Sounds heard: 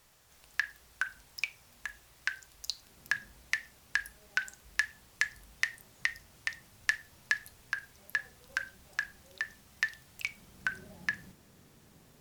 drip, water tap and faucet, liquid, domestic sounds and home sounds